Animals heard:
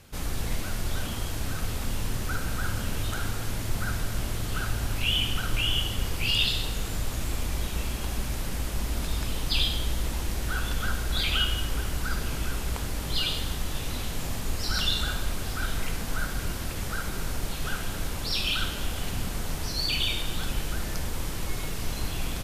American Crow, Blackburnian Warbler, Great Crested Flycatcher, Hermit Thrush, Red-eyed Vireo